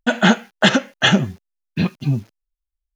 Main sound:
throat clearing